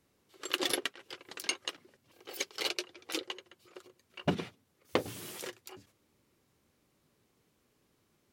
made by Natalia Belyaeva Sapere Aude -taking sword from ritter knight